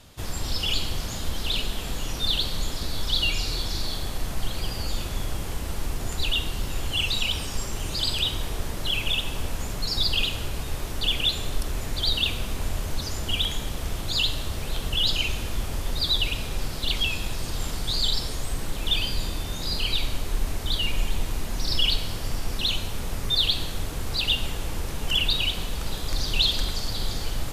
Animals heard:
Black-capped Chickadee, Black-throated Blue Warbler, Blackburnian Warbler, Eastern Wood pewee, Ovenbird, Red-eyed Vireo